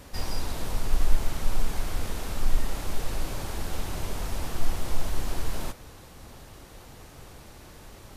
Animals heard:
Yellow-rumped Warbler